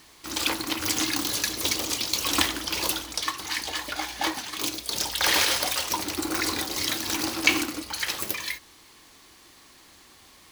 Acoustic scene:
kitchen